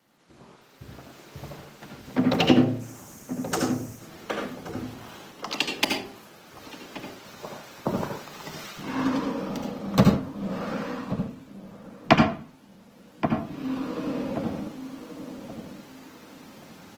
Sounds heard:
door open close, footsteps, light switch, wardrobe drawer open close